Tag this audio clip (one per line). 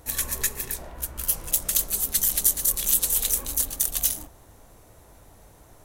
aes
Fieldrecording
Lama
Sonicsnaps